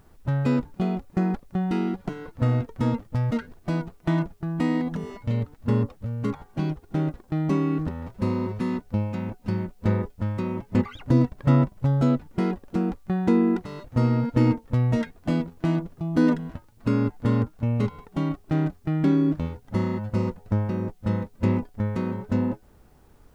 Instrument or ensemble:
acoustic guitar